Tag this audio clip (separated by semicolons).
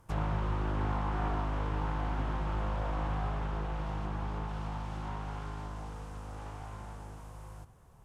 machine; gun